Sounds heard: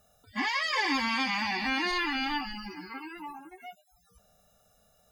squeak